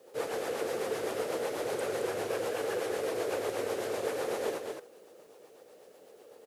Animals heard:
American Robin